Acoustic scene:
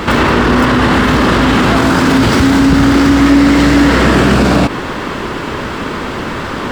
street